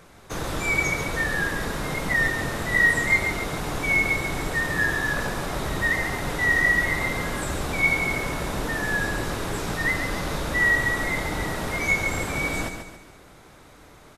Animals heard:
Steely-vented Hummingbird, Yellow-backed Oriole